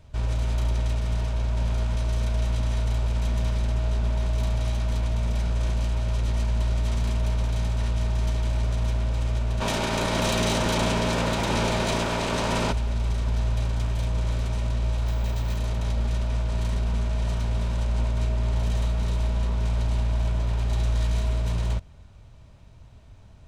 The old, ragged ventilation-unit of a Beach House on Bimini Island
Recorded with a Sony PCM-M10